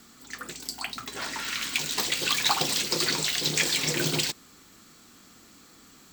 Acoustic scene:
kitchen